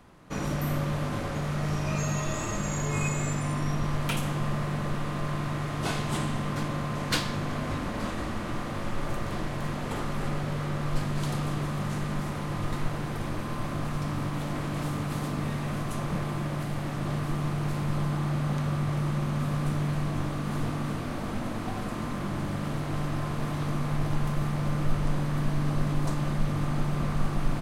Gandia’s train arrival
This excerpt describes the arrival sound of Gandia’s train on afternoon. (Valencia, Spain).
Recorded with binaural Zoom H4n about 19h30 on 13-11-2014